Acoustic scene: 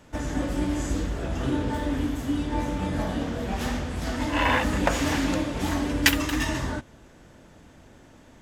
restaurant